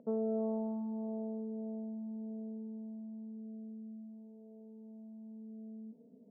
A 1-shot sample taken of a finger-plucked Gretsch Electromatic 30.3" (77 cm) scale length bass guitar, recorded direct-to-disk.
Notes for samples in this pack:
The note performances are from various fret positions across the playing range of the instrument. Each position has 8 velocity layers per note.
Naming conventions for note samples is as follows:
BsGr([fret position]f,[string number]s[MIDI note number])~v[velocity number 1-8]
Fret positions with the designation [N#] indicate "negative fret", which are samples of the low E string detuned down in relation to their open standard-tuned (unfretted) note.
The note performance samples contain a crossfade-looped region at the end of each file. Just enable looping, set the sample player's sustain parameter to 0% and use the decay parameter to fade the sample out as needed. Loop regions begin at sample 200,000 and end at sample 299,999.
1-shot, bass, multisample, velocity